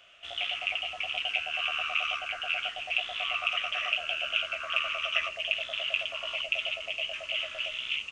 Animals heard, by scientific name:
Boana bischoffi, Dendropsophus nahdereri, Rhinella icterica, Scinax perereca, Sphaenorhynchus surdus